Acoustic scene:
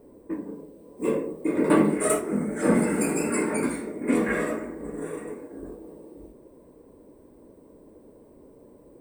elevator